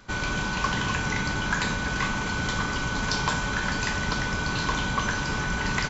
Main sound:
pump